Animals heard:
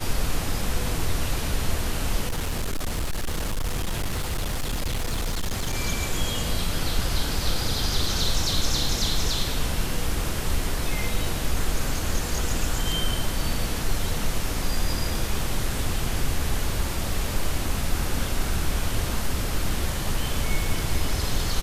Black-throated Green Warbler, Blackburnian Warbler, Hermit Thrush, Ovenbird